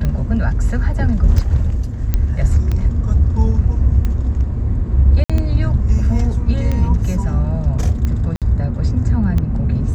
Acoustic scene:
car